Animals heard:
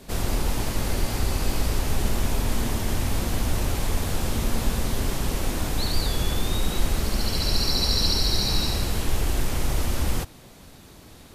Eastern Wood pewee, Pine Warbler